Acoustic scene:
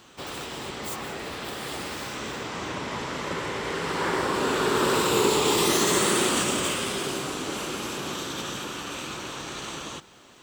street